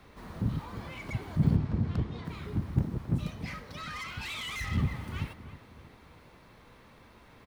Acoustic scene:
park